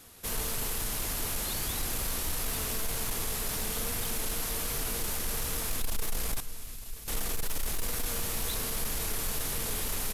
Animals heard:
Hawaii Amakihi, House Finch